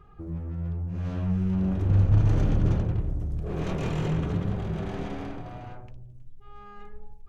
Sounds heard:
squeak